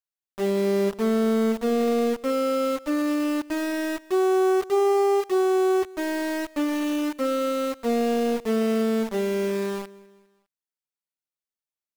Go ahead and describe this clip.
Sax Alto - G minor
Part of the Good-sounds dataset of monophonic instrumental sounds.
instrument::sax_alto
note::G
good-sounds-id::6857
mode::natural minor
alto, Gminor, good-sounds, neumann-U87, sax, scale